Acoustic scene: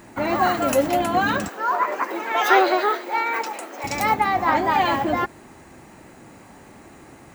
residential area